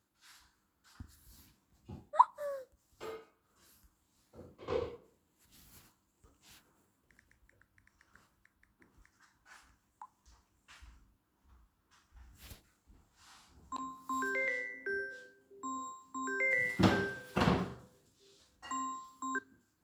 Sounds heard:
cutlery dishes, door open close, footsteps, keyboard typing, phone ringing